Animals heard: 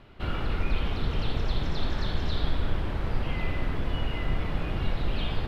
Blue-headed Vireo, Hermit Thrush, Ovenbird, Red-breasted Nuthatch, Red-eyed Vireo